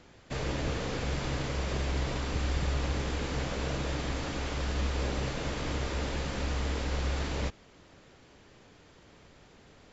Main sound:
fan